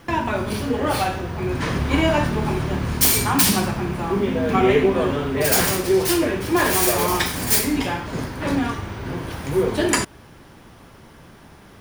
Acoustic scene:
restaurant